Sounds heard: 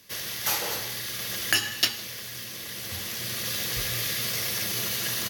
cutlery dishes, running water